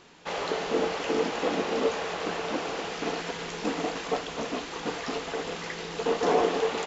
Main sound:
pump